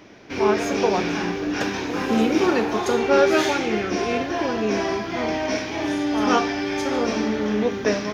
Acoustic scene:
restaurant